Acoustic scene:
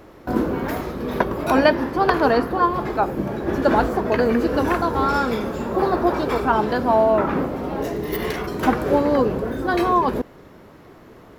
restaurant